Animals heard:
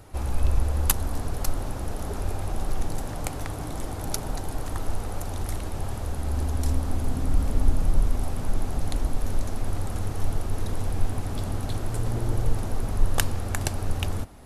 Tufted Titmouse